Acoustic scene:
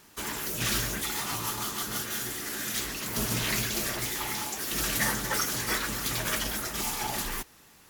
kitchen